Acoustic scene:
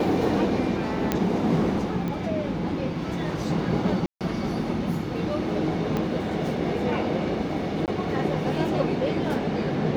subway